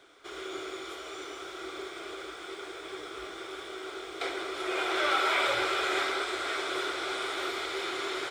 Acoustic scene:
subway